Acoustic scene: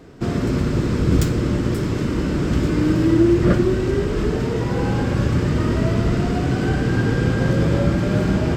subway